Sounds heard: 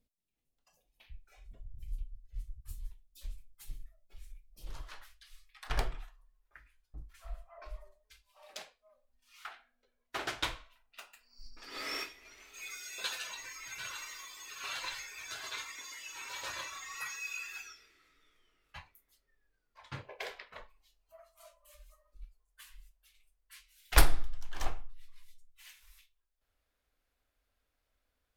door open close, footsteps, vacuum cleaner, window open close